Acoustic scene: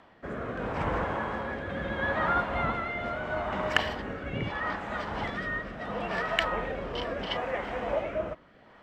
residential area